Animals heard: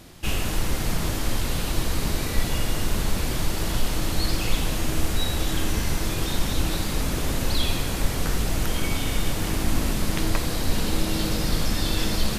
Hermit Thrush, Red-eyed Vireo